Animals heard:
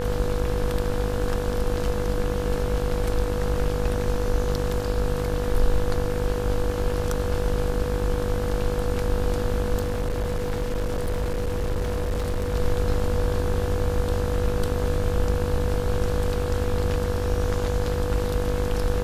Red-eyed Vireo